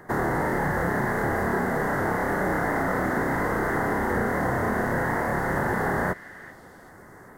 Composite noise pattern including pdf raw data.